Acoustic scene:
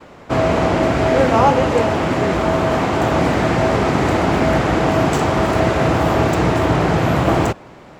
subway station